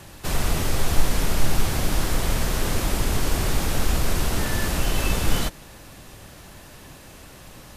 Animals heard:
Hermit Thrush